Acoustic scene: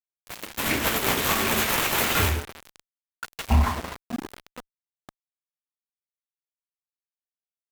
restroom